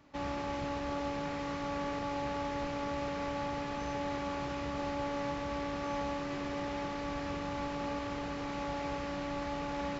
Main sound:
fan